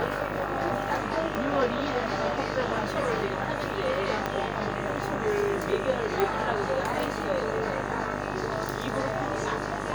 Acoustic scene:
crowded indoor